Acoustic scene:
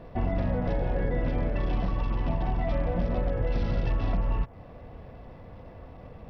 car